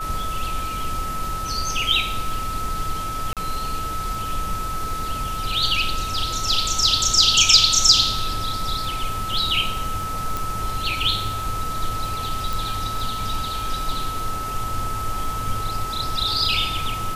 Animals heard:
Mourning Warbler, Ovenbird, Red-eyed Vireo